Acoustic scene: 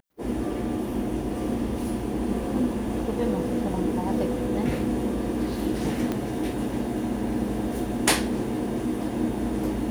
cafe